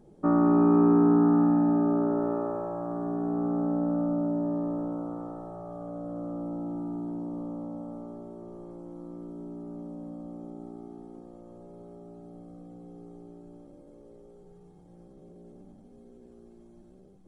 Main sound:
piano